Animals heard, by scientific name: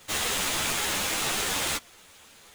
Poecilimon affinis